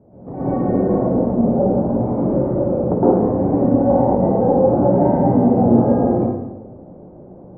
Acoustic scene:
subway station